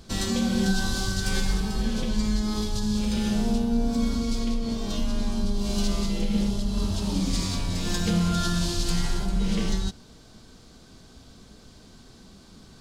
audacity base loop
couldn't get the audacity limiter to pump lol